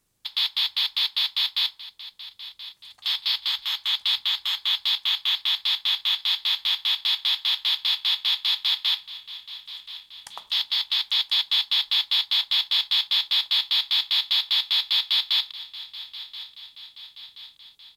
Animal Cricket Toy
beast, creature, critter, growl, horror, monster, roar, vocalization, zombie